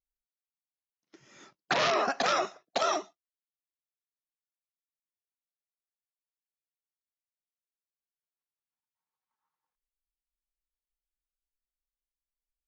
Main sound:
cough